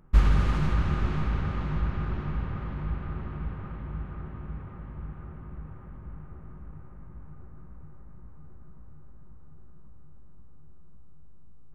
Hardcore boom 1
A deep classic hardcore with a noise head produced with Sonic Charge's MicroTonic VST on a bed of reverb. Kinda hardstyle feeling.